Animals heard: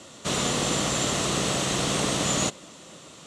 Golden-crowned Kinglet